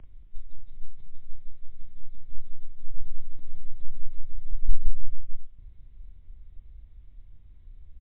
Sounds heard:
rattle (instrument), percussion, musical instrument, music